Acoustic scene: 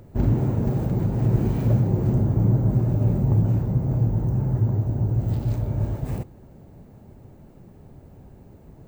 car